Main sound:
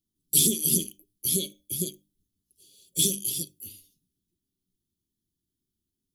throat clearing